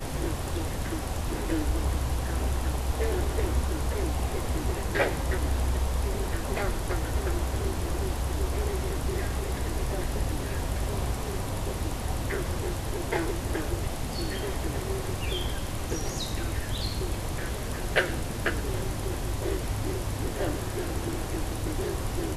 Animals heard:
Gray Catbird